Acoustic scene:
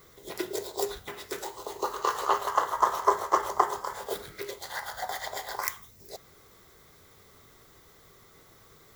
restroom